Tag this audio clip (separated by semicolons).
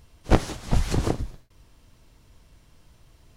camping; canvas; fabric; rustle; tent